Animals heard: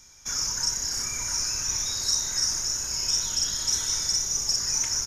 Barred Forest-Falcon, Dusky-capped Greenlet, Piratic Flycatcher, Thrush-like Wren